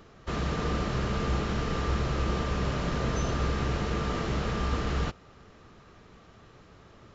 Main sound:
fan